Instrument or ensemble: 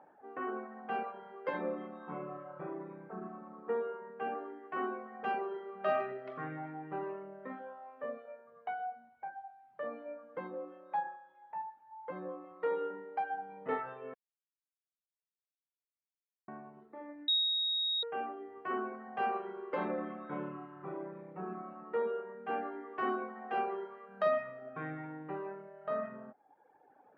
solo piano